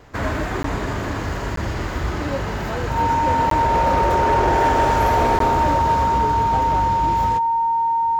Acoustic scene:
residential area